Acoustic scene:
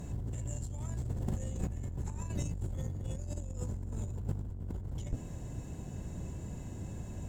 car